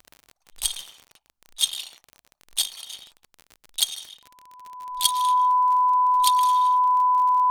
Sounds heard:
rattle